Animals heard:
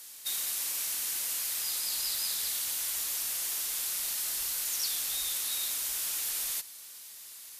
Mountain Chickadee, Yellow-rumped Warbler